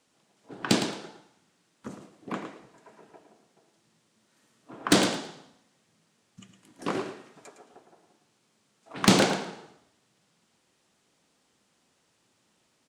Fridge refrigerator door, open and close
opening and closing a refrigerator door
slam, shut, refrigerator, fridge, door